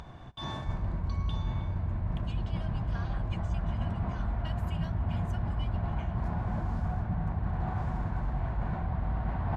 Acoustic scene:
car